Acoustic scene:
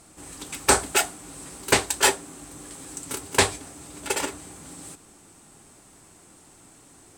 kitchen